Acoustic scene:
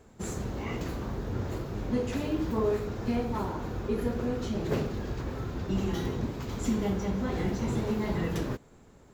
subway station